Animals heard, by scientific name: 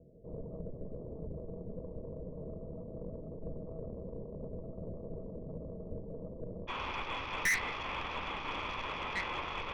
Boana bischoffi